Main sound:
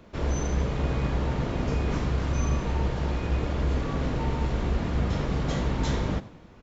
fan